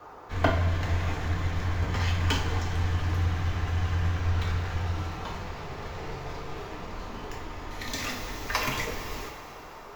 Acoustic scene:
kitchen